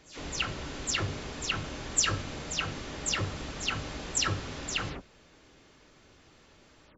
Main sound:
valve